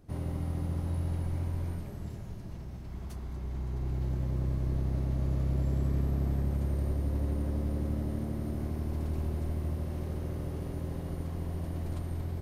A tractor trailer shifting gears from inside.